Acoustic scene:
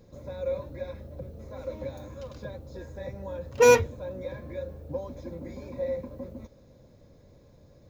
car